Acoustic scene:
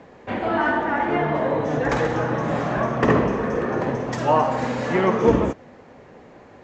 cafe